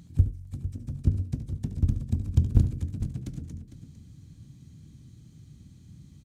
Masking-Tape2
Percussing a stripe of masking tape, recorded with Neumann TLM103
masking, percussion, transients, kick, bass, low, drum, tape